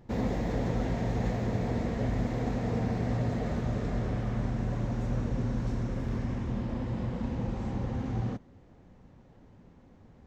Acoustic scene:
subway